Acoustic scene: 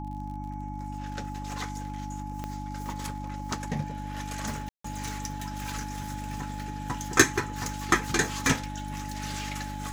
kitchen